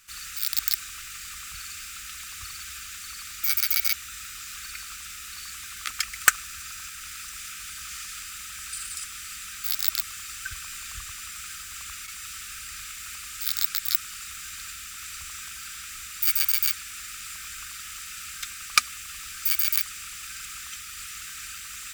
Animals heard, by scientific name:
Poecilimon chopardi